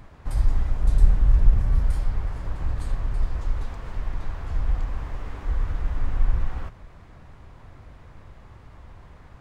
outside, near motorway, wind, flagpoles
setnoise, outside, motorway, wind, flagpoles